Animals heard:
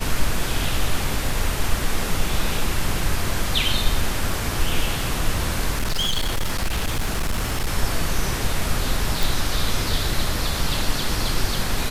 Black-throated Green Warbler, Blue-headed Vireo, Hermit Thrush, Ovenbird, Red-eyed Vireo